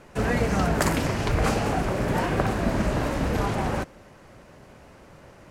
Station Side Street London little-Traffic People
Recording a small side street from Euston train station. You can hear the PA system in the background among people talking and a little traffic.
Equipent used: Zoom H4, internal mics
Location: UK, London, near Euston station
Date: 09/07/15
station, traffic, side-street, street, London, people, field-recording